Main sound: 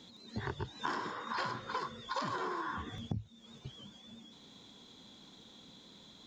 sneeze